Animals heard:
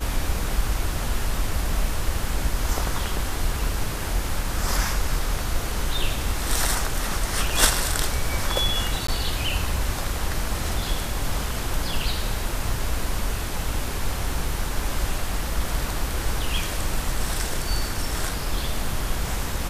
Hermit Thrush, Red-eyed Vireo